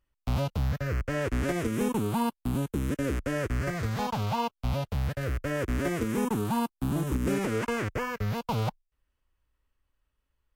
Wonderful World